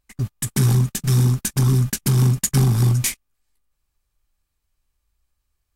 Beatbox 01 Loop 017b DaGlitch@120bpm
Beatboxing recorded with a cheap webmic in Ableton Live and edited with Audacity.
The webmic was so noisy and was picking up he sounds from the laptop fan that I decided to use a noise gate.
This is a cheesy beat at 120bpm with a big boom kick.
Several takes and variations. All slightly different.
beatbox, kick, Dare-19, rhythm, noise-gate, bass, boomy, bassdrum, 120-bpm, boom, loop